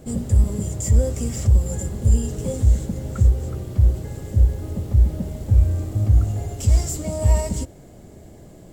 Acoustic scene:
car